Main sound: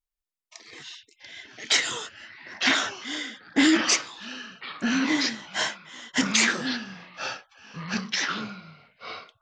sneeze